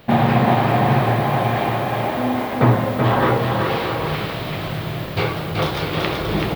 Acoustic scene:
elevator